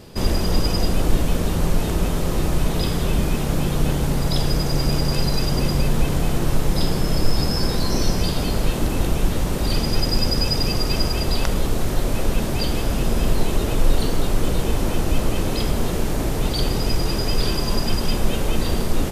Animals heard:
Black-throated Green Warbler, Dark-eyed Junco, Hairy Woodpecker, Red-breasted Nuthatch, Yellow-rumped Warbler